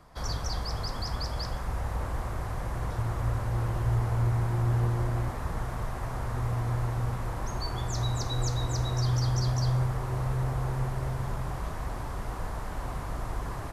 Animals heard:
American Goldfinch